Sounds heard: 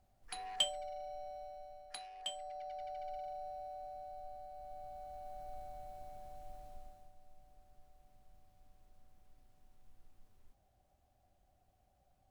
doorbell, door, domestic sounds and home sounds, alarm